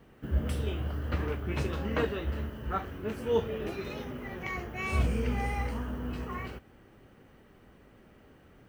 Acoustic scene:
park